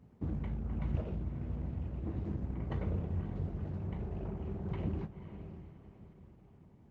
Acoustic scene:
bus